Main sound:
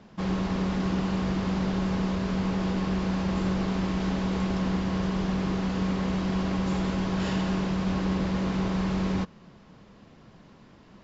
pump